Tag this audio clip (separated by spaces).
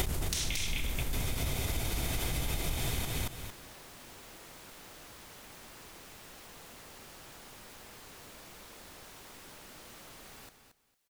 battery click fry plug spark speaker voltage